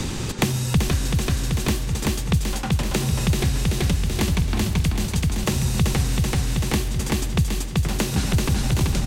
Drum Beat 2 - 95bpm
Groove assembled from various sources and processed using Ableton.